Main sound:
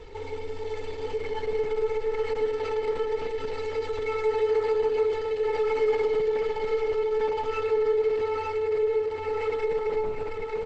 violin